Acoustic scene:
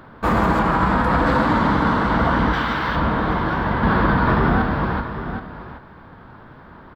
street